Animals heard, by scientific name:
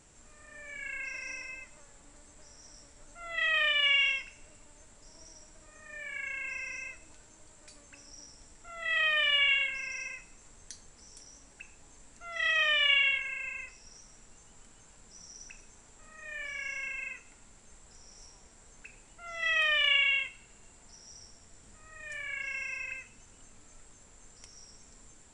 Leptodactylus podicipinus, Physalaemus albonotatus